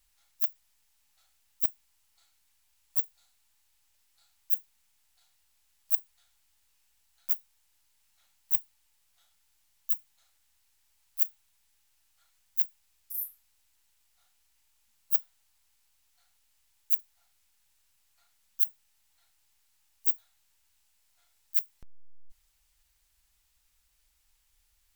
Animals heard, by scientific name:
Phaneroptera falcata